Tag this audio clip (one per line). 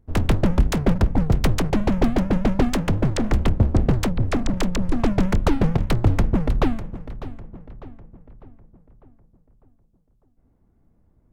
multi-sample
waldorf
loop
electronic
130bpm
synth
arpeggio